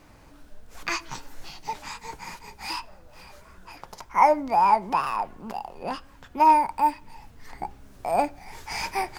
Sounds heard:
speech, human voice